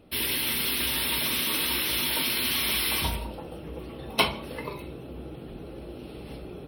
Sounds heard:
light switch, running water